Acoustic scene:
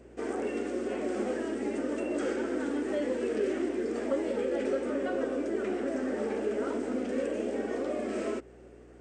crowded indoor